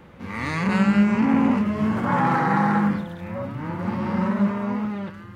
Amb cowboy cow dog gaucho
Herd of cows, with gauchos cowboys whistling and dogs barking.